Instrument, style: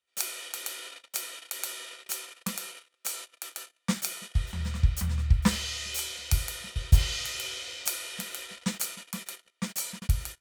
drum kit, jazz